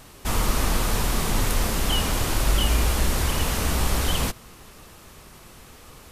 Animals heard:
American Robin